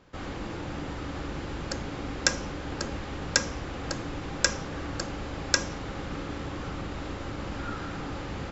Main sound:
valve